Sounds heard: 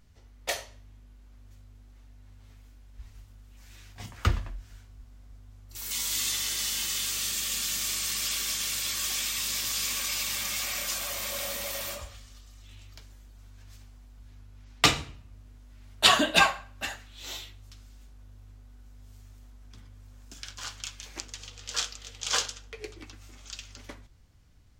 footsteps, light switch, running water